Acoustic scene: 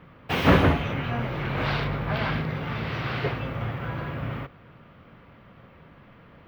bus